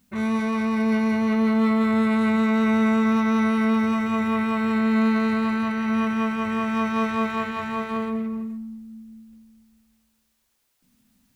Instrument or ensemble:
cello